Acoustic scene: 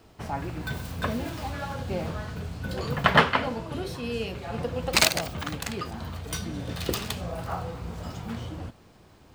restaurant